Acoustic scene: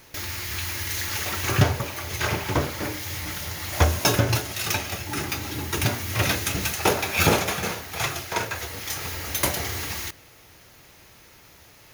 kitchen